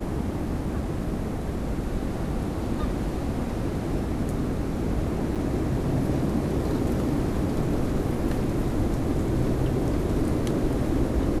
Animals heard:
Canada Goose